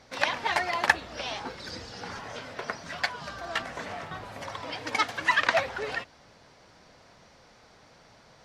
Skatepark competition atmos
Recorded at a skate competition at Port Macquarie Skate Park, teenage conversations, applaud and cheering after landing tricks, birds and skate sounds.